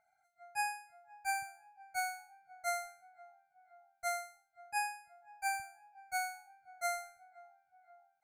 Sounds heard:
ringtone, telephone, alarm